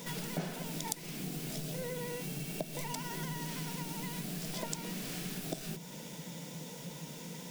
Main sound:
mosquito